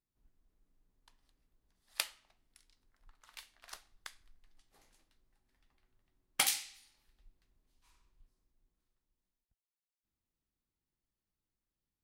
loading and shooting with an air gun